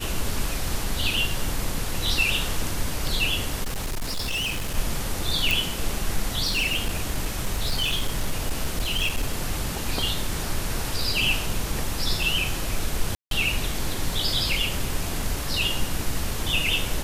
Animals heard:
Red-eyed Vireo